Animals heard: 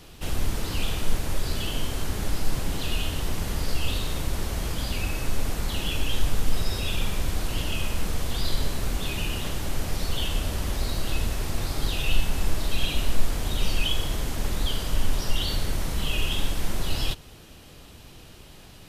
Red-eyed Vireo